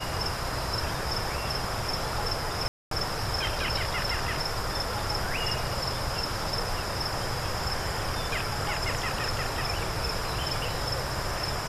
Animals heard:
Gray-backed Camaroptera